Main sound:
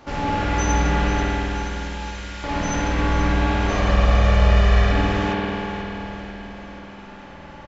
fan